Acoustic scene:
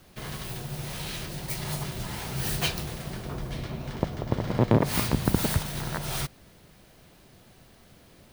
elevator